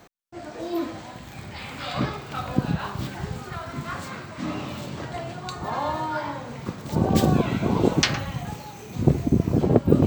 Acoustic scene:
park